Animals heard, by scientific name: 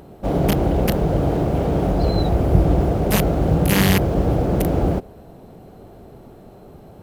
Kikihia muta